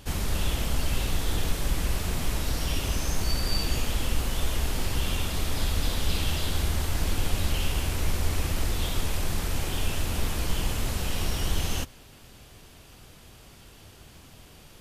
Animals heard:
Black-throated Green Warbler, Ovenbird, Red-eyed Vireo